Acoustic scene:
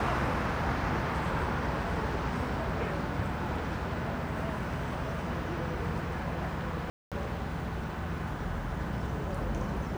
street